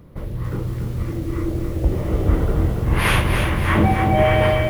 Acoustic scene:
elevator